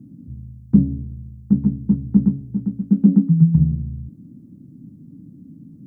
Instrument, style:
drum kit, jazz